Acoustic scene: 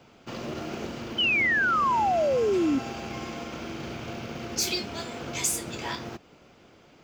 subway